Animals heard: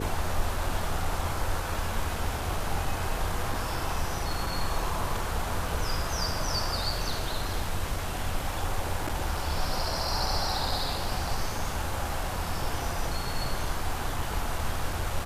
Black-throated Blue Warbler, Black-throated Green Warbler, Louisiana Waterthrush, Pine Warbler